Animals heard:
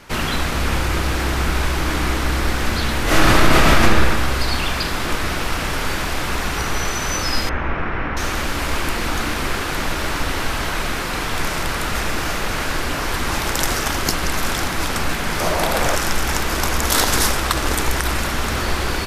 Black-throated Blue Warbler, Black-throated Green Warbler, Red-eyed Vireo